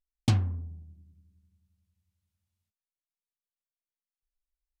Dirty Tony's Tom 14'' 062
This is the Dirty Tony's Tom 14''. He recorded it at Johnny's studio, the only studio with a hole in the wall! It has been recorded with four mics, and this is the mix of all!
punk, raw, metal, heavy, 14x10, 14, realistic, real, pack, drum, tom, drumset